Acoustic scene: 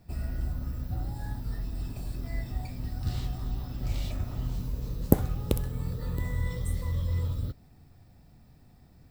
car